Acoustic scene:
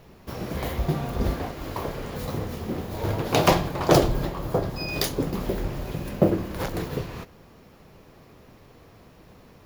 elevator